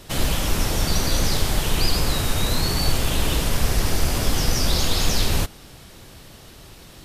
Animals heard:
Chestnut-sided Warbler, Eastern Wood pewee, Red-eyed Vireo